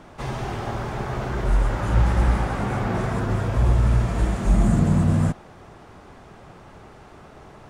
Street Noise
city, field-recording, noise, street, streets, traffic